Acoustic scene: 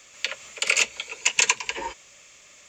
car